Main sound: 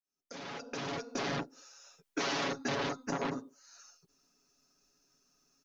cough